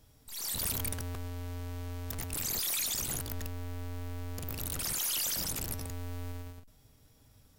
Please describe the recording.
Machine Switching Channels 01
Rustic old tuning or switching channels.
Thank you for the effort.